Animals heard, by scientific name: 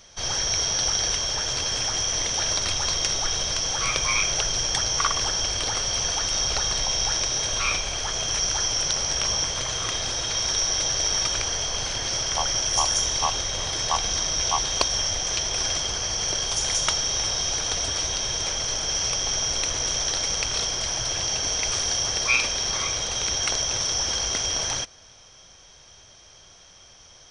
Boana albomarginata, Phyllomedusa distincta